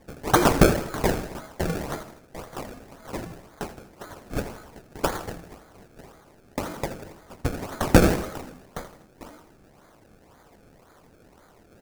HANGERS1 orig
Clink of wire hangers - original recording
chime, clink, delicate, metal